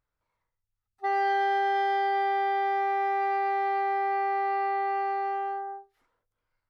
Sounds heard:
wind instrument and woodwind instrument, musical instrument, music